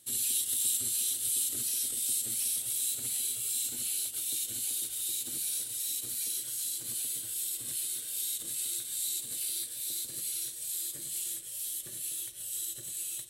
tortoise toy
toy tortoise walks across table. Hi pitched scrapey clockwok noise with clonking steps. thew whole thing slows down. Mini disk recording.
wind-up, clockwork